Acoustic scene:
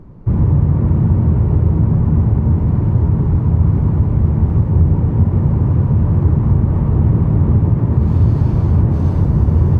car